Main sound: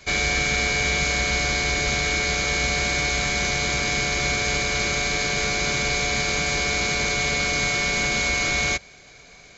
pump